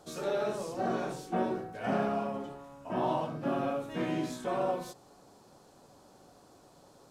Good King Wenceslas
Group of 18 Australians singing the first three verses, in a lounge room, with a piano. Recorded on a Marantz PMD 661, 6 September 2019, with a Rode NT4.
carol, gathering, Christmas, family, home, traditional